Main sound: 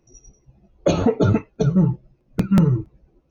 cough